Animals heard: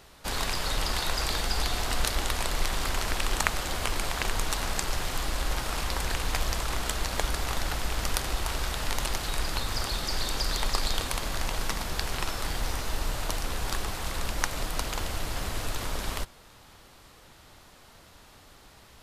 Black-throated Green Warbler, Ovenbird